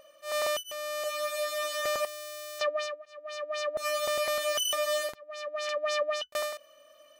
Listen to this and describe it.
YAMBO Paulette 2016-2017 Synthé
Sound created with the frequency of 440 hertz. I added the Paulstretch and WahWah effects, changed the speed and increased the treble at some points
android, robot, synth, treble